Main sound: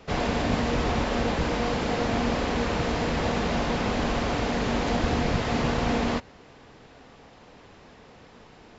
fan